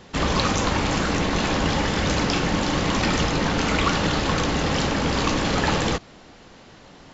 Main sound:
pump